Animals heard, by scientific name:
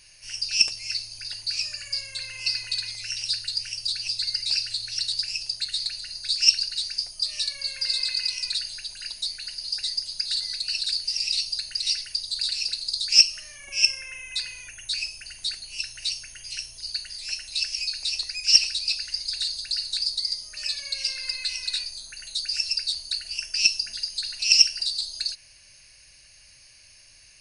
Dendropsophus minutus, Dendropsophus nanus, Leptodactylus podicipinus, Physalaemus albonotatus